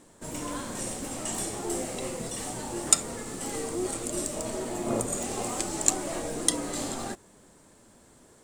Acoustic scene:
restaurant